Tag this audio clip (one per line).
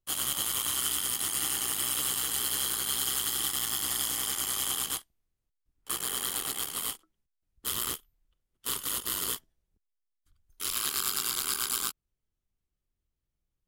metal
metallic
spring
tin
toy